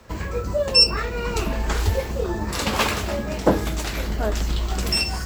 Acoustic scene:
crowded indoor